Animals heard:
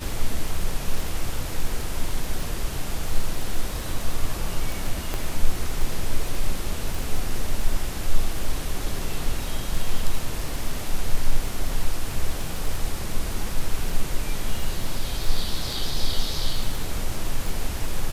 Hermit Thrush, Ovenbird